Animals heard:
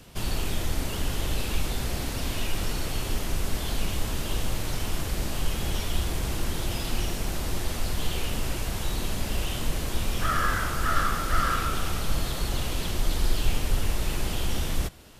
American Crow, Black-throated Green Warbler, Ovenbird, Red-eyed Vireo